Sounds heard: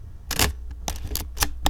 camera, mechanisms